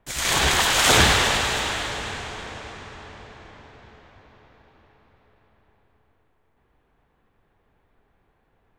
microphone + VST plugins